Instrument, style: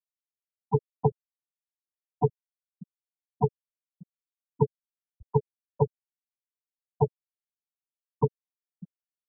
drum kit, rock